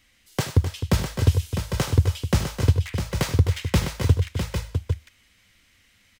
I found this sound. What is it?
Chilly Billy 86BPM
A chilling drum loop perfect for modern zouk music. Made with FL Studio (86 BPM).